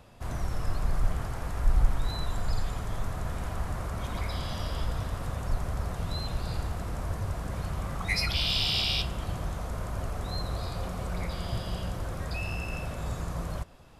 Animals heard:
Eastern Phoebe, Red-winged Blackbird